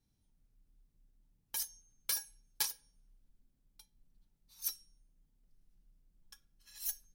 Two chef's knives sliding against each other
Sliding two big kitchen knives against each other, to get that cinematic "knife coming out of the scabbard" sound. Some good decay. Could be used for medieval, ninja, horror or kitchen sounds.
blade, clang, clank, cut, cutlery, fight, hit, horror, horror-movie, impact, kitchen, knife, knife-fight, knight, knives, medieval, metal, metallic, ninja, scabbard, slice, stab, steel, sword, sword-fight